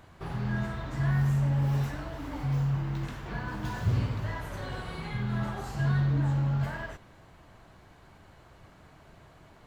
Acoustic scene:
cafe